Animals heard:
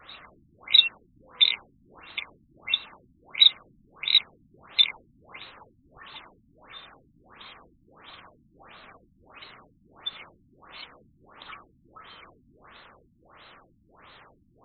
Pygmy Batis, Yellow-breasted Apalis